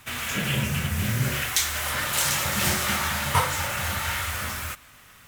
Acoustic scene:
restroom